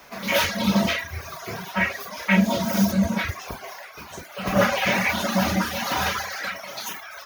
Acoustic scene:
restroom